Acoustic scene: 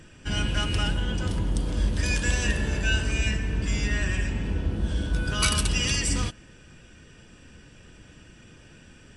car